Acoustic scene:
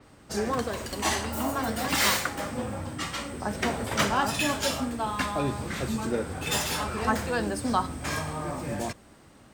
restaurant